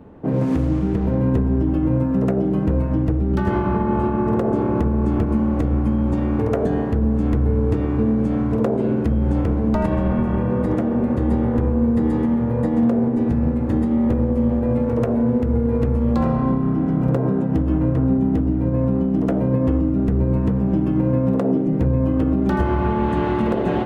Thriller Documentary Pack #1
In fact, this record I added is not a carefully watched record. It's an arrangement I made overnight. I did, though, because I thought the lovers would come out. It's a little nervous. Maybe a mysterious event can be used in a documentary or presentation. If you want to improve it I can make some effects and editing. Bon Appetit :)